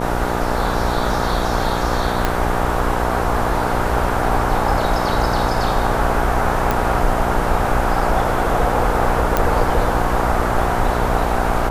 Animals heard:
Ovenbird, Red-eyed Vireo